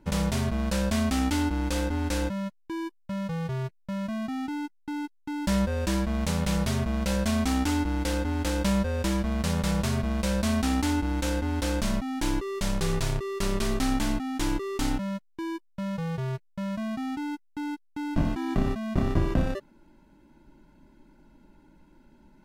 Pixel Song #6
Loop, Pixel